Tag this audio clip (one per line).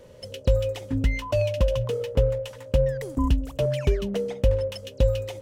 intros
blip
bleep
game
melody
intro
music